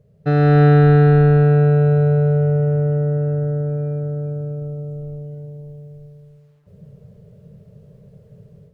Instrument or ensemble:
harpsichord